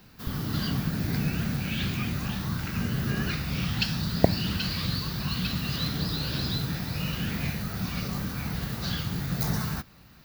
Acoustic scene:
park